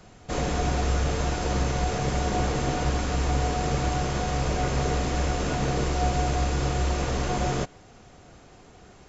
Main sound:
fan